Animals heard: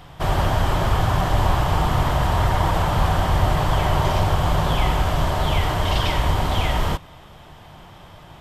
Northern Cardinal